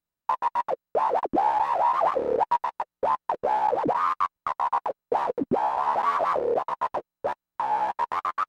Nord Bass 2
Nord Lead 2 as requested. Basslines are Dirty and Clean and So are the Low Tone rhythms.
acid, synthesizer, ambient, glitch, idm, rythm, bassline, backdrop, soundscape, melody, nord, electro, background